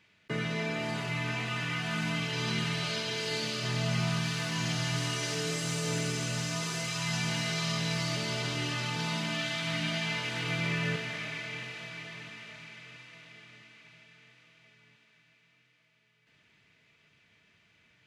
A sound of a synthesizer recently I got. I think it's more powerful than Xfer Serum.